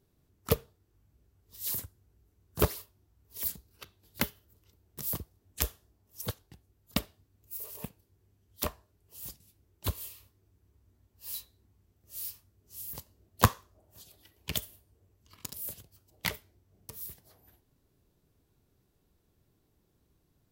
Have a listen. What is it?
Sliding Placing Putting Down Playing Card Cards
Sliding and placing playing cards (paper-based) on a smooth wooden surface.
casino, gambling, game, shuffling